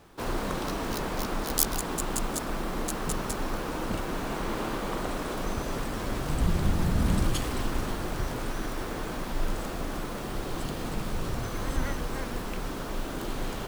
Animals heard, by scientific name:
Dociostaurus jagoi